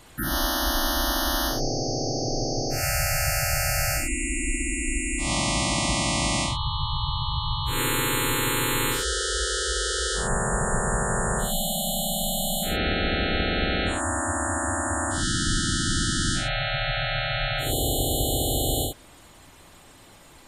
More melodic sequences and events created with graphs, charts, fractals and freehand drawings on an image synth. The file name describes the action.
dance, space, sound, loop